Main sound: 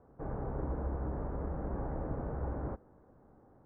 fan